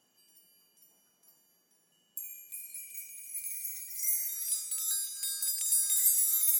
Key Chimes 07 High-Low-High
Close-mic of a chime bar made from various size house keys, strumming from high to low back to high pitch. This was recorded with high quality gear.
Schoeps CMC6/Mk4 > Langevin Dual Vocal Combo > Digi 003
airy, chimes, ethereal, fairy, jingle, keys, magic, metallic, sparkle, spell, ting, tinkle, tinkles